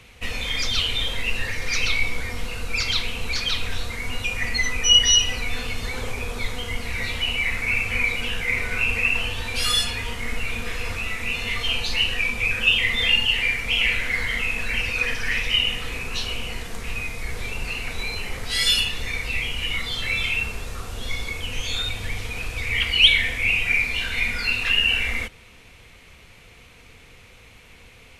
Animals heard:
Iiwi, Red-billed Leiothrix, Warbling White-eye